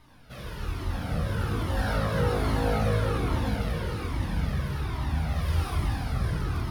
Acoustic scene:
residential area